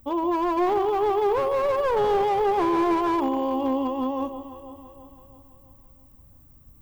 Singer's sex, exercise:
female, arpeggios